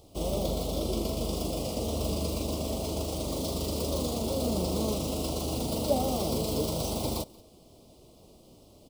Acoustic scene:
residential area